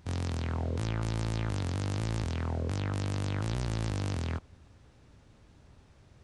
Fake Moog
This is a Moog style bass created using Native Instruments Monak.
Electric-Dance-Music, Music